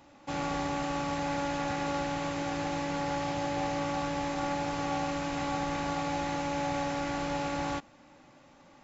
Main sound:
fan